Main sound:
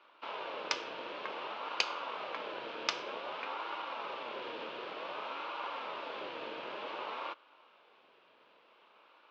valve